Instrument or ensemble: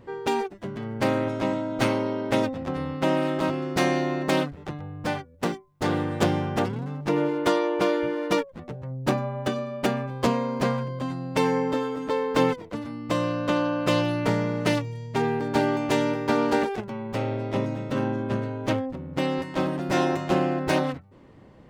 acoustic guitar